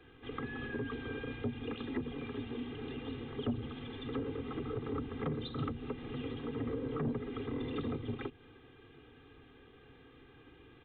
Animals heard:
Superb Starling